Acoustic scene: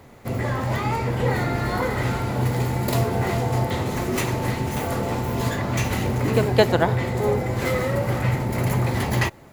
crowded indoor